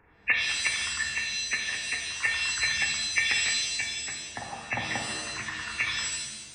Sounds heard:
cutlery dishes, keyboard typing